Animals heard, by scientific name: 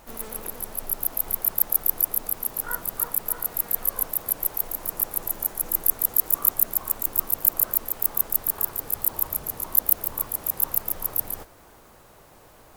Decticus verrucivorus